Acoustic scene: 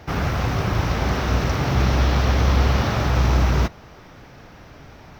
residential area